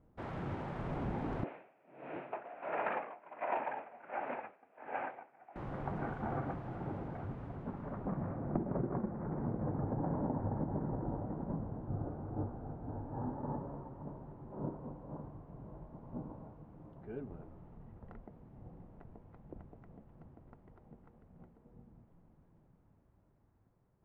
20160713 thunder storm
Wait for it, at 17 seconds there's a doozy of a clap. Stay for the rain.